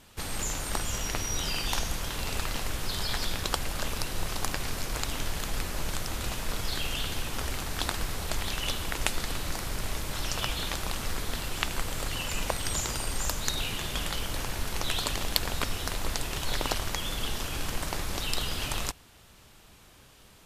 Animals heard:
Black-throated Green Warbler, Blackburnian Warbler, Red-eyed Vireo